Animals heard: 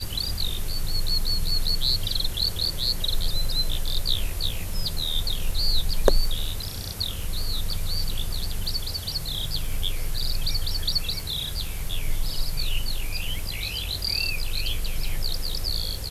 Eurasian Skylark, Hawaii Amakihi, Red-billed Leiothrix